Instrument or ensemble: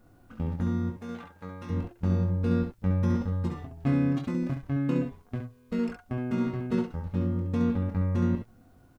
acoustic guitar